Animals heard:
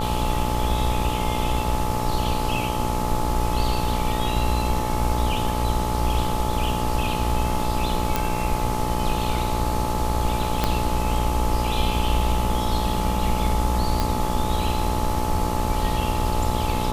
Eastern Wood pewee, Ovenbird, Red-breasted Nuthatch, Red-eyed Vireo